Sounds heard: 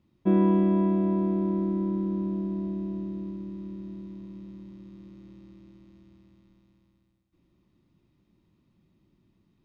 electric guitar, strum, guitar, plucked string instrument, musical instrument, music